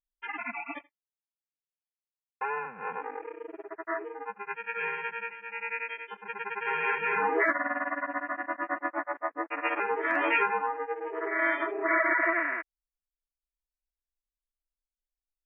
granular synthesizer feuertropfen
This is a processed waveform of a soundeffect. I made it with fruity loops granulizer. Enjoy :)